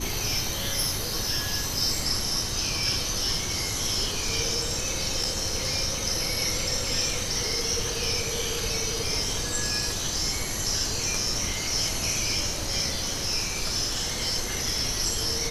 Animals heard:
Amazonian Motmot, Black-billed Thrush, Undulated Tinamou, White-winged Becard